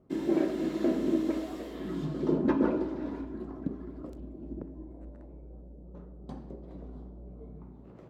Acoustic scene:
restroom